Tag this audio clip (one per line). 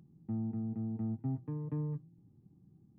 bass
sample